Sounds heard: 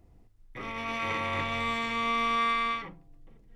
bowed string instrument, musical instrument, music